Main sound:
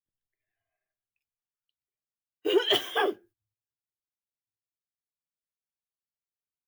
sneeze